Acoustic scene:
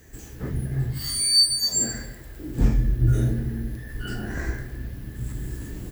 elevator